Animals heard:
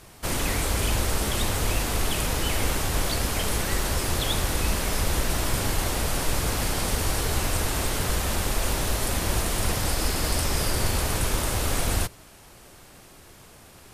Black-headed Grosbeak, Orange-crowned Warbler